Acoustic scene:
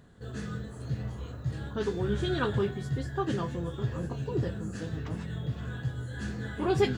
cafe